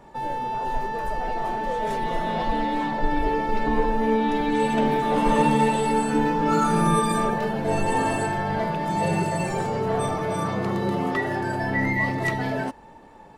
crowd arquestra warmingUp 2
minutes before starting concert by Macau Chinesse Orchestra